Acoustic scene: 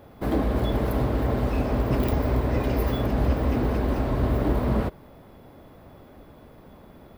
street